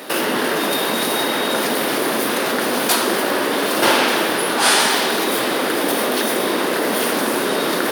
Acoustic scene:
subway station